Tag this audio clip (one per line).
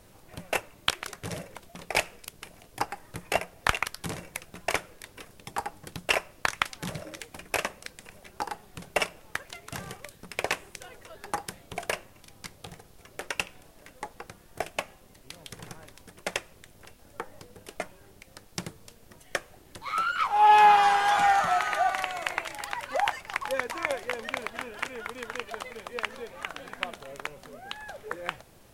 handclap
table
beat
cups